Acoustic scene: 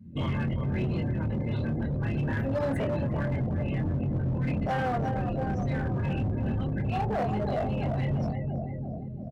car